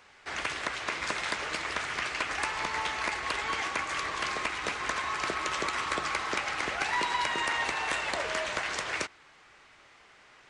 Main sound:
clapping